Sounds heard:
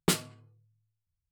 snare drum, drum, percussion, musical instrument, music